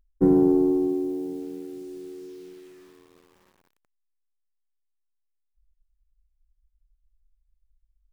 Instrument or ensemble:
timpani